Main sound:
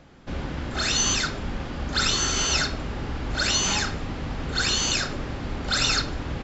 slide rail